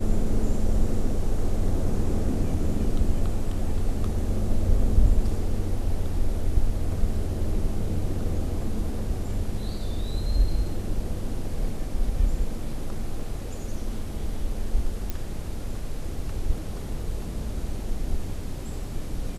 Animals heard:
Eastern Wood-Pewee